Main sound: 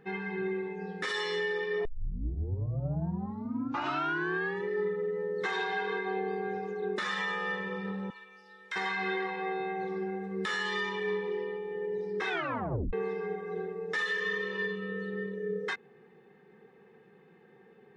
bell